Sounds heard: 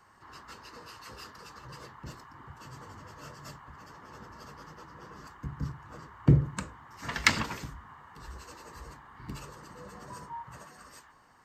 phone ringing